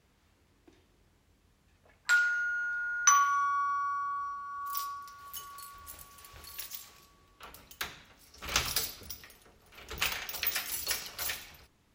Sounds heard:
bell ringing, keychain